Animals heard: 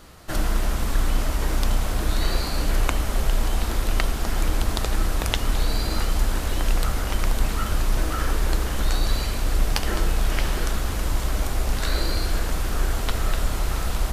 American Crow, Hermit Thrush